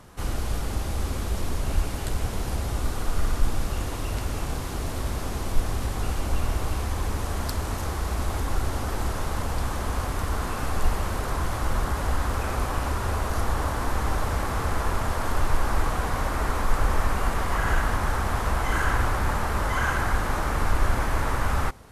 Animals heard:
Red-bellied Woodpecker